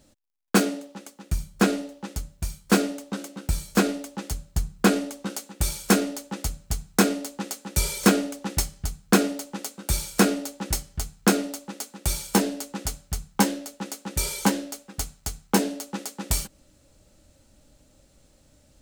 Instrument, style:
drum kit, funk